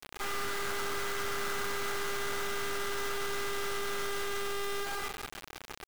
tiny interference unwanted accidental sound from recording of rain amplified and processed
melbourne, rain, field, technology, dystopia, glitch, recording, interference